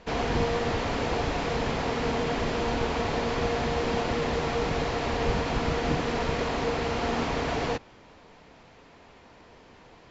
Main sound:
fan